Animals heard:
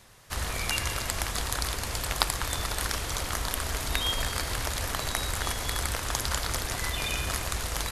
Black-capped Chickadee, Wood Thrush